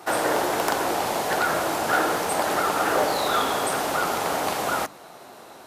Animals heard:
American Crow, Red-winged Blackbird